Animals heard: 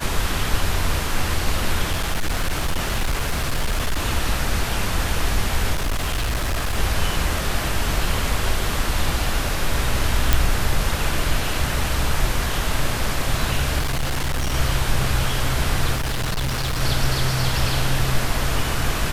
Ovenbird, Red-eyed Vireo